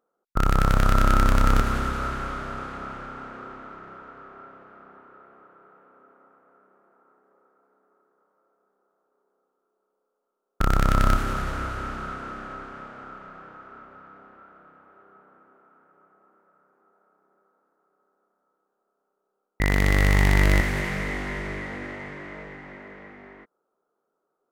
2 lengths of 3 different pitches of this low cinematic squelch bass. Played once with a large reverb and again played dry with no fx. This sound is modeled after the Inception movie's large horn blast. It is a low multi-voiced Saw wave with a specific ring modulation setting to give it it's effect.
Made with Native Instrument's Massive inside Ableton Live 9.
Ambience, Ambient, Atmosphere, Bass, Big, Blast, Cinematic, Dark, Distorted, Drone, Film, Free, Honk, Horns, Inception, Large, Loud, Low, Massive, Movie, Power, Powerful, Public, Rattle, Reverb, Ringmod, Squelch